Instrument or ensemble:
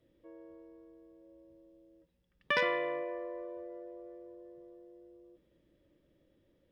electric guitar